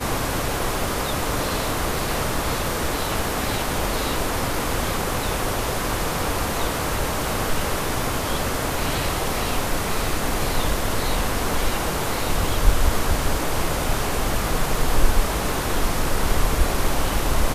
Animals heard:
Steller's Jay